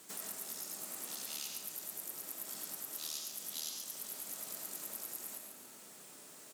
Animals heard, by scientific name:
Arcyptera fusca